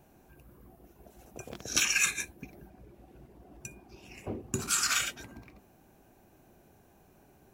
scraping-fork
A thin metal fork scraping a ceramic plate plus the fork hitting the side of the plate.
ceramic, clinking-silverware, fork, metal, scrapping